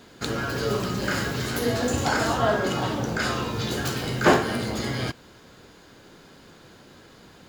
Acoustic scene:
restaurant